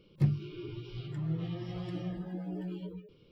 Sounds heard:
microwave oven, domestic sounds and home sounds